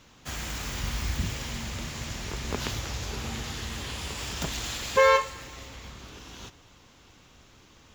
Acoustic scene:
street